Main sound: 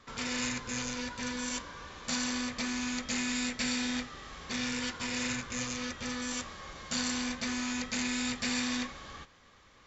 slide rail